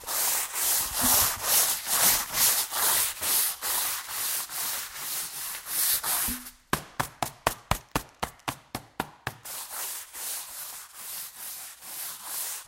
sonicsnaps LBFR Bhaar,Estella
Here are the recordings after a hunting sounds made in all the school. It's a broom
La, Rennes